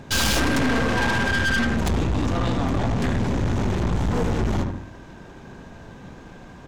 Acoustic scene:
subway